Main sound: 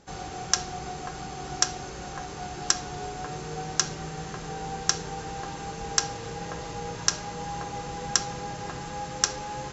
valve